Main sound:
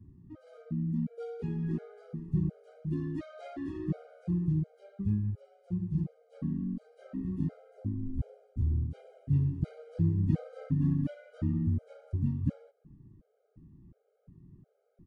piano